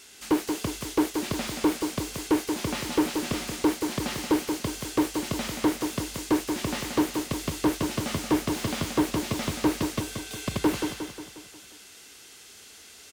Drum 'n bass/metal hybrid drum loop, 180bpm
Drum 'n bass and metal hybrid drum loop.
180bpm.
drum-loop, drums, quantized, 180-bpm, loop